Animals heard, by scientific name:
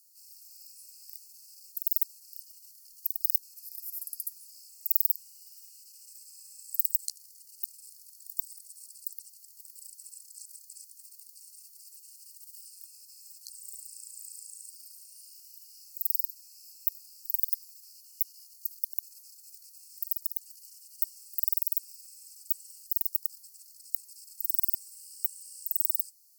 Ancistrura nigrovittata